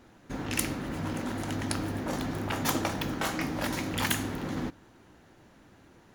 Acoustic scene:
restroom